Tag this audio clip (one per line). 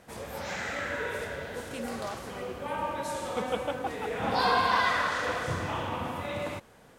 colegiosaobento
colegio
quadra
quadraesportiva